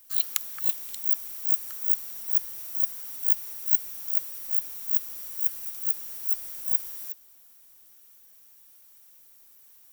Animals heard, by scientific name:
Metrioptera saussuriana